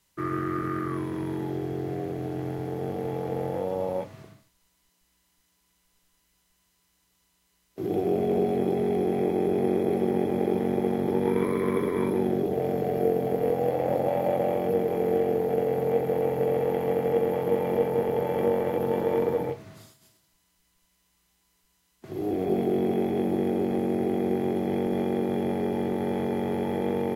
Throat Chakrah Meditation Recording
Just a raw recording I did of myself doing a short throat chakrah meditation.